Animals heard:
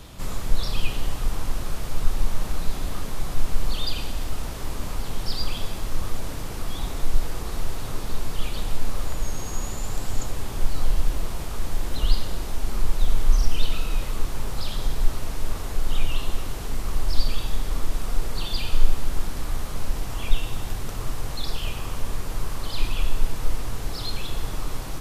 Eastern Chipmunk, Northern Parula, Ovenbird, Red-eyed Vireo